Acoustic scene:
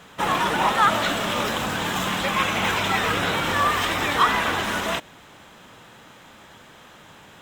park